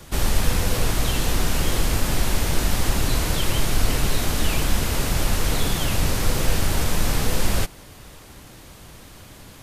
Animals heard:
Blue-headed Vireo, Mourning Dove